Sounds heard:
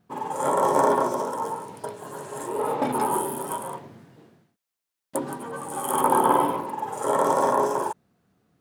sliding door, door, domestic sounds and home sounds